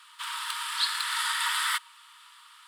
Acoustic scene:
residential area